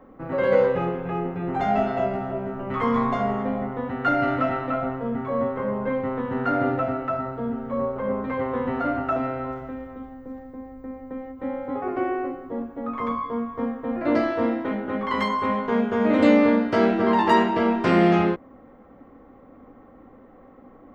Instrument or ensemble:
solo piano